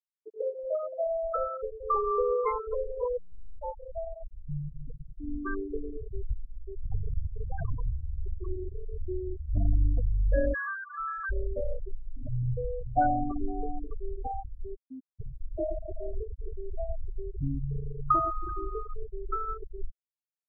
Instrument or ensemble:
solo piano